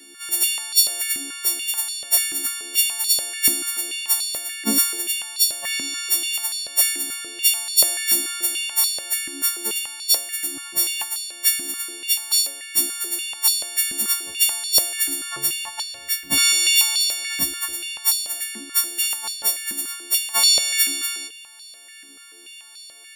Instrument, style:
drum kit, jazz